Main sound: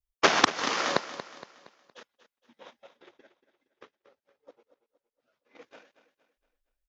cough